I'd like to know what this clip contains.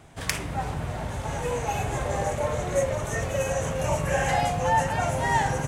street Haiti active could be market steps people3 +motorcycle engines idle
street Haiti active could be market steps people +motorcycle engines idle